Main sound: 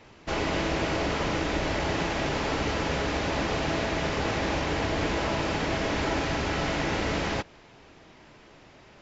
fan